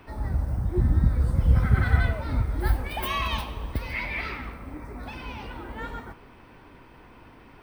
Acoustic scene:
park